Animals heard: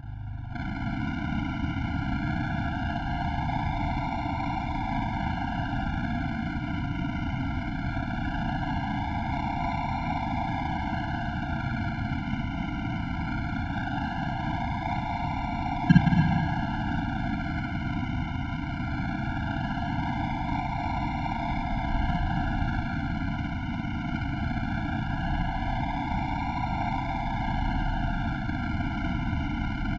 House Finch